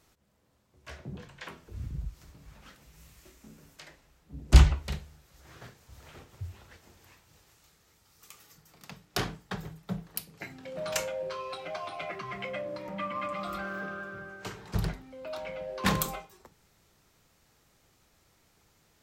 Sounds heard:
door open close, footsteps, phone ringing, window open close